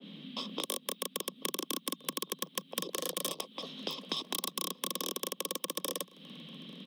piezo friction
friction with a piezo transducer